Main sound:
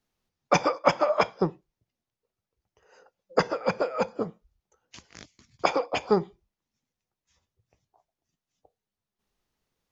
cough